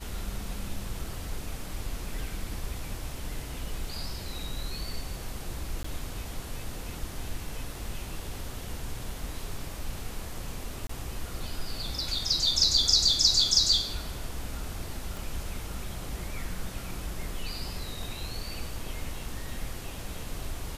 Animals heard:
Eastern Wood pewee, Ovenbird, Red-breasted Nuthatch